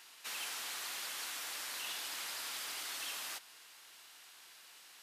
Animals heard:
Red-eyed Vireo